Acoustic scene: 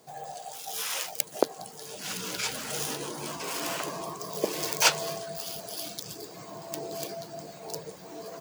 elevator